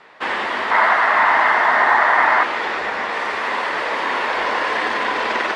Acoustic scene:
street